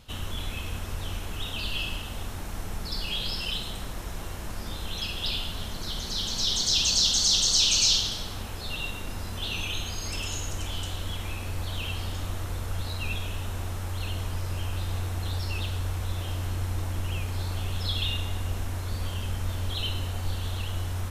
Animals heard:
Black-throated Green Warbler, Ovenbird, Red-eyed Vireo, Scarlet Tanager